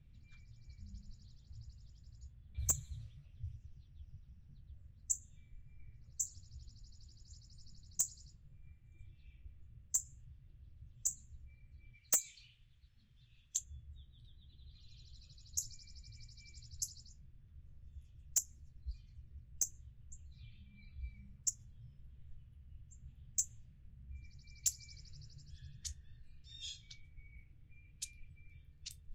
Mid Atlantic US Spring Birds
Variety of East Coast US birds recorded in Spring. Birds at various distances from the mic and a variety of species.
Birds, Birdsong, Environment, Morning, nature